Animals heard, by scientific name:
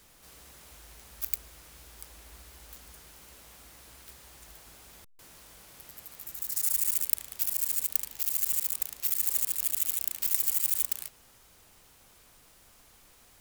Stauroderus scalaris